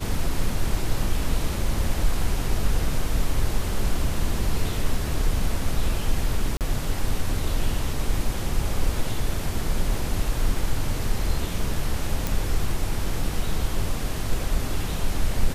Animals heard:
Red-eyed Vireo